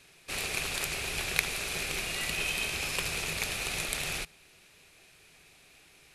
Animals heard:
Wood Thrush